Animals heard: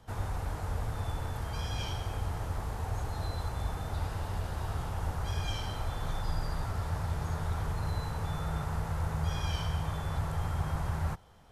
Blue Jay